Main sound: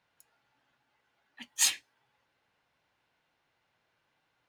sneeze